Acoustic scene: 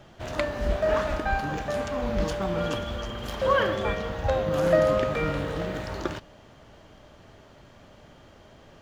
park